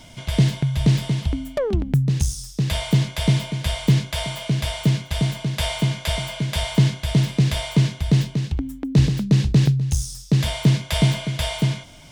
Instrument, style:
drum kit, afrocuban